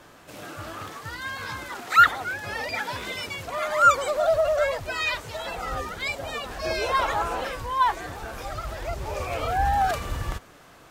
Omsk Victory park 8
Athmosphere in the Victory park, Russia, Omsk. Deep in the park, lake. People bath. Hear cries of joy, gurgling, water splashes. Obscene vocabulary.
XY-stereo.
Omsk, Russia, athmosphere, gurgling, joy-cries, lake, noise, obscene-vocabulary, victory-park, voices, water, water-splashes